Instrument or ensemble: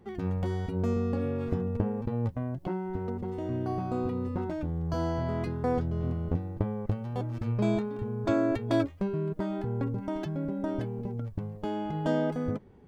acoustic guitar